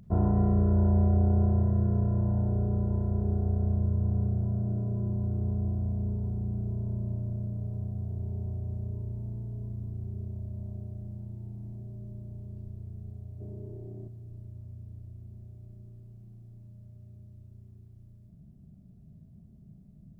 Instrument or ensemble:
grand piano